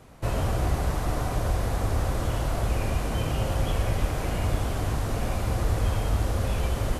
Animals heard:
American Robin